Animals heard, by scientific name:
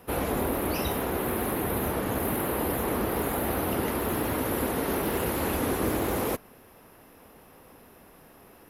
Telmapsalta hackeri